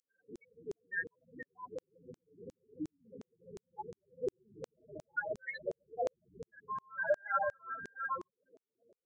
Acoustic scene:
subway